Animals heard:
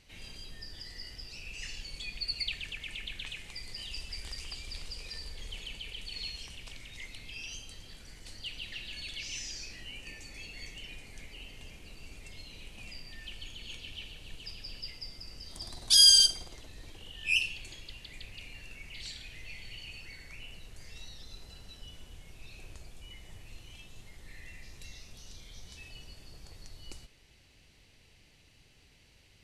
Apapane, Chinese Hwamei, Hawaii Amakihi, Iiwi, Red-billed Leiothrix